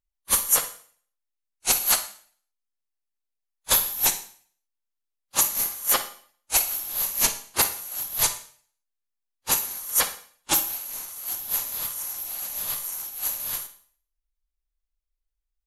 Accum Stutter
Multiple breath sounds. Heavily processed. Increasing length.
breath, highly-processed